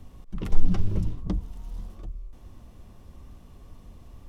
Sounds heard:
car, motor vehicle (road), vehicle